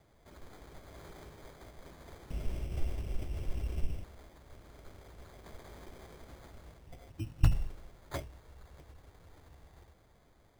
Rain Opening a Car Door - 1
Opening a car door in the rain.
car, close, door, driving, inside, open, outside, rain, road, storm, truck, van